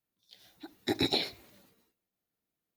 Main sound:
throat clearing